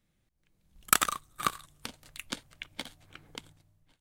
Crunchy Chew
A recording of me chewing the last bit of a lozenge.
First an open mouthed crunch is heard, followed by another. This transitions to closed mouth chewing noises mixed with lip smacking noises. The clip ends with a slight sound of a car driving by in the background.
Recorded using a H4n Zoom recorder.
Chew, Chewing, Crunch, Crunchy, Eating, Food, Lip, Lozenge, Mouth, Smacking